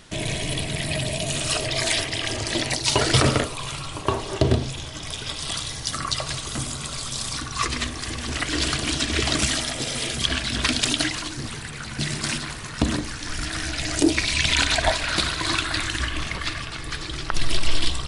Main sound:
stream or river